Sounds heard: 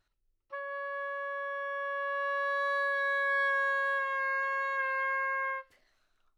wind instrument and woodwind instrument, musical instrument, music